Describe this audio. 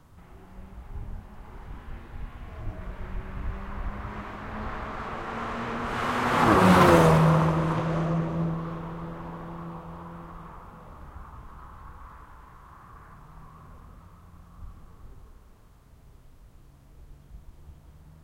VW Golf GTI Drive By (Zoom H2n M&S)
VW Golf GTI driving by. Recorded with Zoom H2n Midside.
car, race, vw, driving, drive, gti, golf, by, racetrack